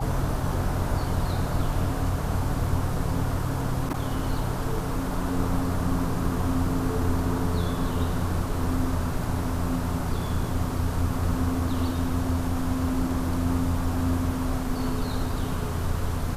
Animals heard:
Blue-headed Vireo